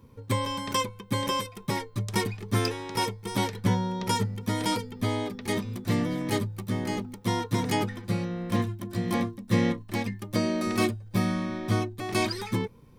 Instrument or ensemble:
acoustic guitar